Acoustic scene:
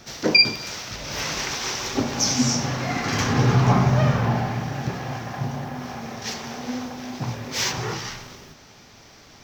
elevator